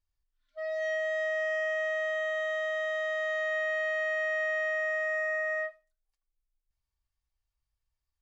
Part of the Good-sounds dataset of monophonic instrumental sounds.
instrument::clarinet
note::Dsharp
octave::5
midi note::63
good-sounds-id::609
clarinet, Dsharp5